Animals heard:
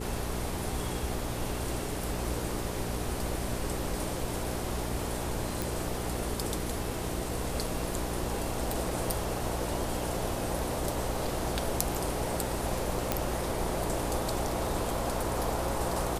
Red-breasted Nuthatch